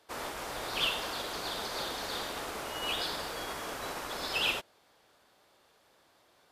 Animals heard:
Hermit Thrush, Ovenbird, Red-eyed Vireo